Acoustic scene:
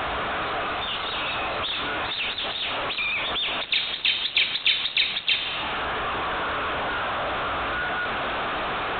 park